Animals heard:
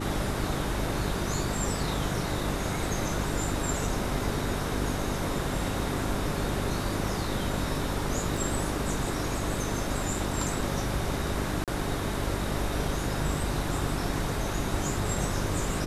Steely-vented Hummingbird